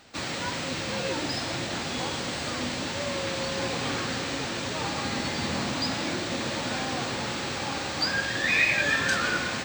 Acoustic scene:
park